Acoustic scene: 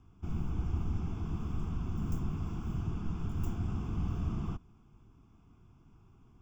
subway